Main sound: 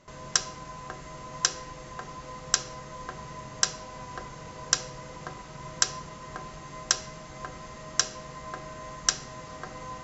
valve